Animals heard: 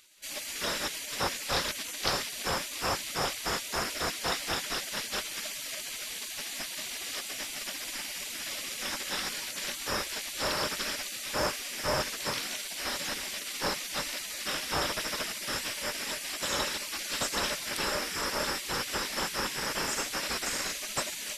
African Bare-eyed Thrush, Emerald-spotted Wood-Dove, Yellow Bishop